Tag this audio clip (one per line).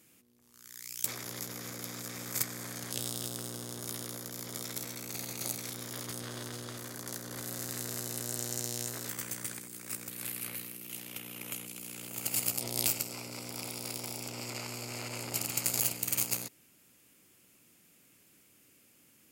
sizzling
zap
electricity
electric
shock
high-voltage
spark
electrical
water
sparks